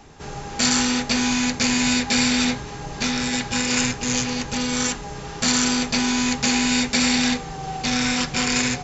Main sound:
slide rail